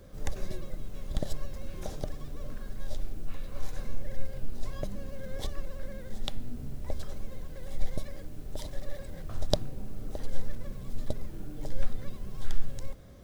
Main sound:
mosquito